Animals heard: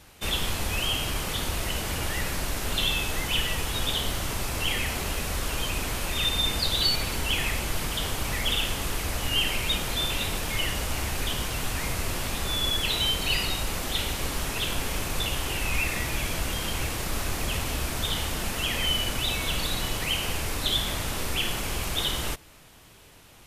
American Robin, Hermit Thrush